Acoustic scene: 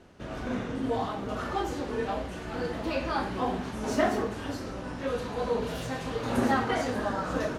cafe